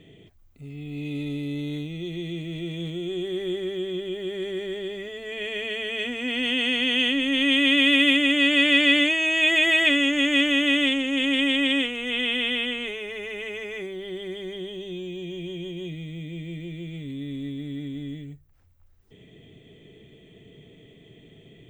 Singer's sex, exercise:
male, scales